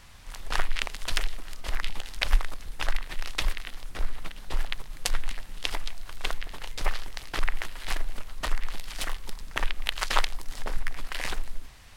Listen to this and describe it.
Footsteps on gravel
Someone walking on gravel. Recorded with Zoom H1